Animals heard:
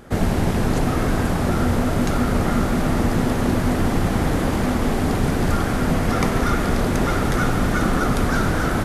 American Crow